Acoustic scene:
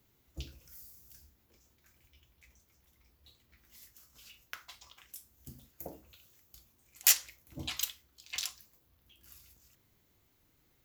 restroom